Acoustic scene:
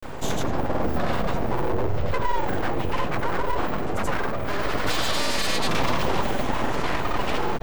bus